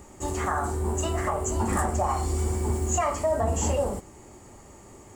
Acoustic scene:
subway